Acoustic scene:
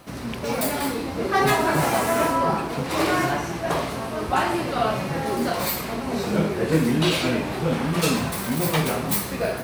crowded indoor